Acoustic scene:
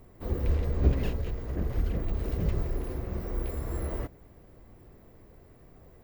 bus